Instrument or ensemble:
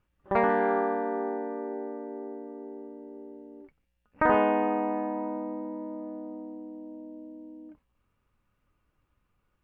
electric guitar